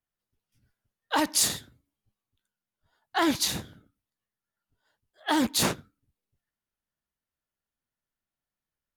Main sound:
sneeze